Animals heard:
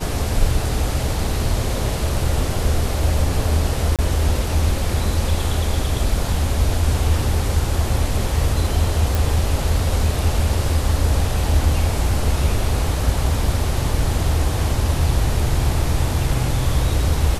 Song Sparrow